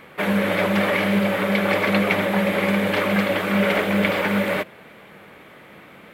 It's a washing machine recording